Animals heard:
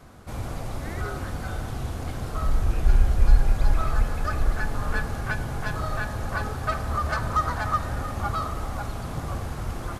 Canada Goose